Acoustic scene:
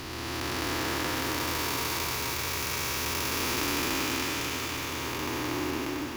kitchen